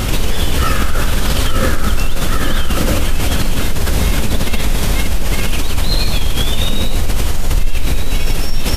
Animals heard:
American Crow, Black-throated Green Warbler, Eastern Wood pewee, Red-breasted Nuthatch, Scarlet Tanager